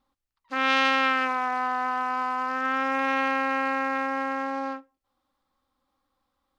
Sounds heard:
trumpet, brass instrument, musical instrument, music